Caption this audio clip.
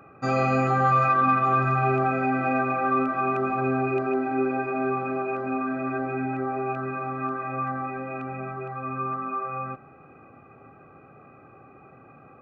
This is a deeply textured and gentle pad sound. It is multisampled so that you can use it in you favorite sample. Created using granular synthesis and other techniques. Each filename includes the root note for the particular sample.
ambient, digital, granular, multisample, pad, space, synth, texture